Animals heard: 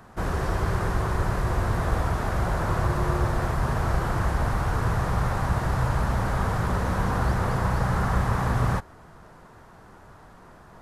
American Goldfinch